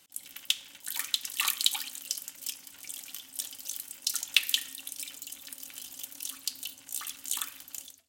Sound of urination - Number 3
Pansk, Panska, toilet